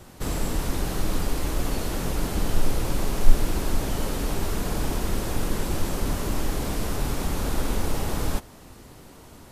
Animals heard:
Golden-crowned Kinglet, Winter Wren